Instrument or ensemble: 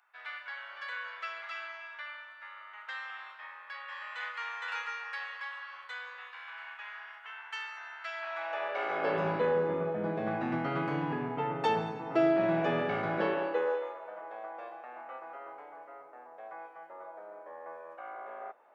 solo piano